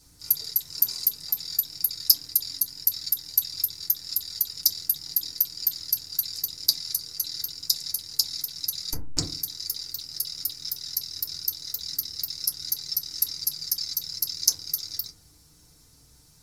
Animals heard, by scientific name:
Gryllus campestris